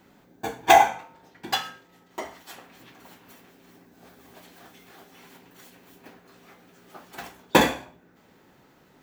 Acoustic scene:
kitchen